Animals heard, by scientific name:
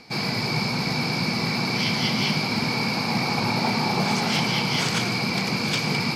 Pterophylla camellifolia